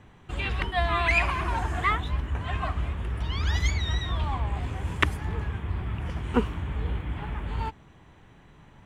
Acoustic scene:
park